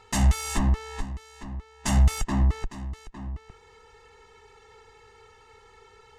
a weird guitar feedback sound i got
80s, guitar, old, palm, rhodes, school, screech